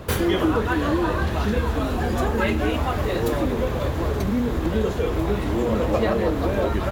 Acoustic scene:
restaurant